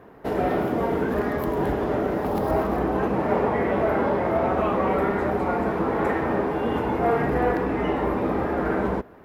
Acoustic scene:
crowded indoor